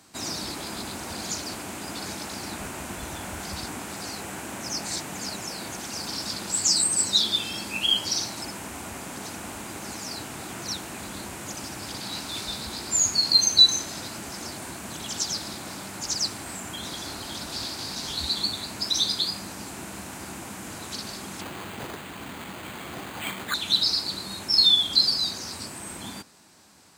33 Urban Background Sound
I made a series of recordings of urban sounds from my open living room window between late July and early September 2014. These recordings were done at various times of the day.
I am using these as quiet background ambiance on a short play due to be performed in the near future. Recorded with a Roland R26.
summertime-urban-garden, Quiet-urban-background